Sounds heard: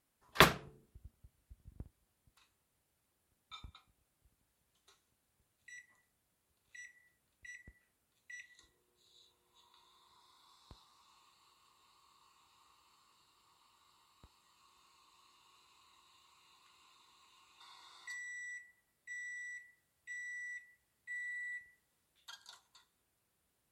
cutlery dishes, microwave, wardrobe drawer open close